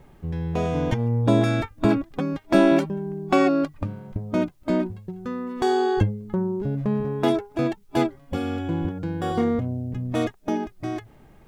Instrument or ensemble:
acoustic guitar